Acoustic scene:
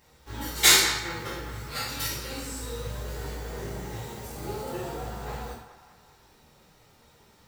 restaurant